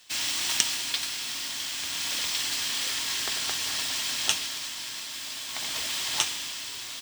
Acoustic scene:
kitchen